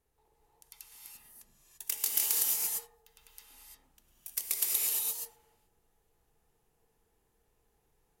Here are the sounds recorded from various objects.
mysounds, france, square, rennes